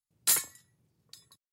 this is why you are here: the means for producing musical culture should be free. the fruits of our collective labor should not be taken by capitalist pigs in suits who did none of the work, should not captured and jealously guarded by those who would ruthlessly exploit our passions and work, should not be sheltered behind a legal apparatus heavy with its own contradictions, protected by the threat of violence.
it is a process of turning what is common and shared (culture) into an atomized, individualized object that can be owned. of course, we, having known that the assumptions the argument for the musical commodity is founded upon are faulty/empircally inaccurate/politically motivated, see a way out of the morass.
Chain Snare #1 was recorded with a tascam dr100 and a rode shotgun microphone. that which binds us to the present can be modulated and transformed into something else. our chains are historical, but our electronic imaginations are astral.
ambiance, cruz, drum-kits, field-recordings, rhythmanalysis, santa, urban